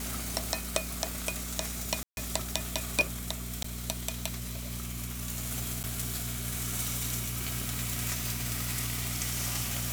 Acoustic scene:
kitchen